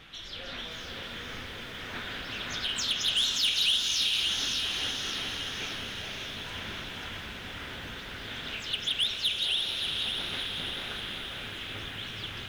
early morning riad
Early morning birdsong and other background noises, recorded on a Riad rooftop in Marrakech, Morocco.